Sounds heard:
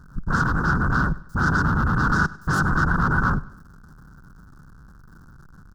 scratching (performance technique), musical instrument, music